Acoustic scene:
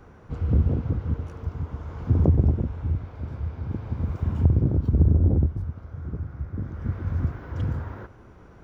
street